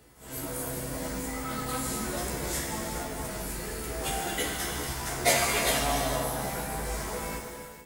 American bar in London at lunch time. Recorded with a mike attached to an ipod.